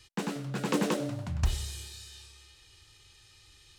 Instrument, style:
drum kit, soul